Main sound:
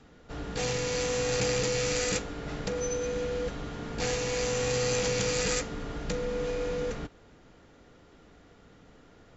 slide rail